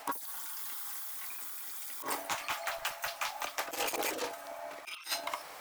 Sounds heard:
cutlery dishes, footsteps, running water